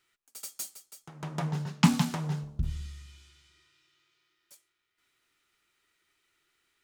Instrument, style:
drum kit, jazz